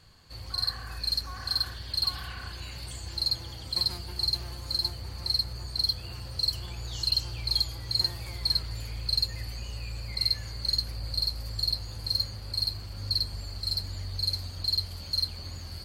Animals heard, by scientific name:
Gryllus campestris